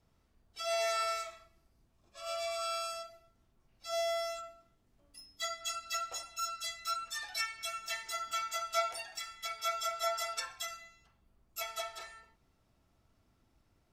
I recorded as 2 females and myself took turns playing and torturing a violin.